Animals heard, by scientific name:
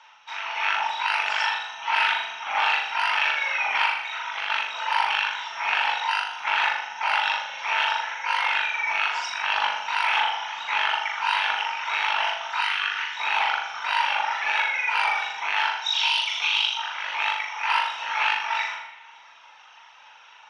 Dendropsophus minutus, Physalaemus albonotatus, Pithecopus azureus, Scinax fuscovarius